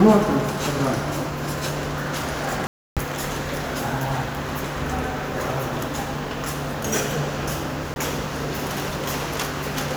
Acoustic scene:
subway station